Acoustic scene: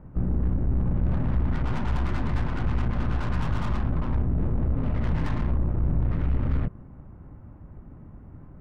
restroom